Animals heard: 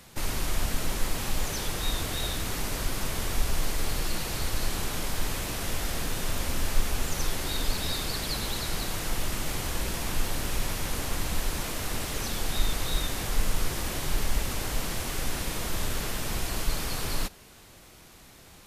Mountain Chickadee, Yellow-rumped Warbler